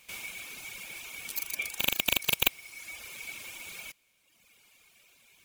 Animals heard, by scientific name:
Anelytra tristellata